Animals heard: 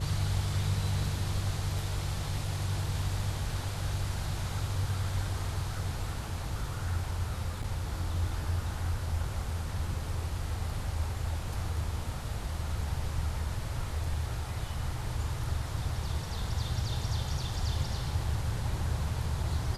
Eastern Wood-Pewee, Ovenbird